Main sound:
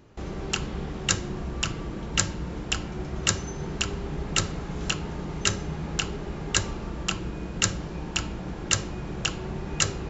valve